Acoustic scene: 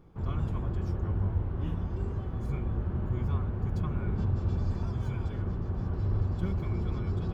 car